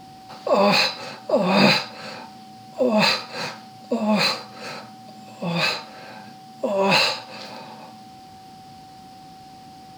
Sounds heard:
human voice